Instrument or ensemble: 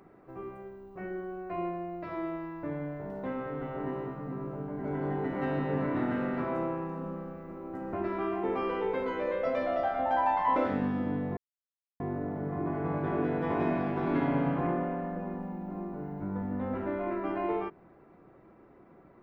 solo piano